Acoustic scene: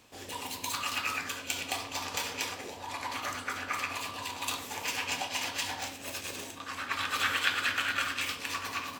restroom